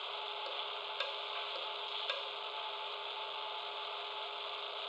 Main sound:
valve